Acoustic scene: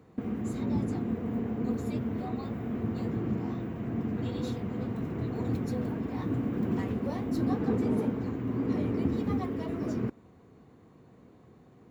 subway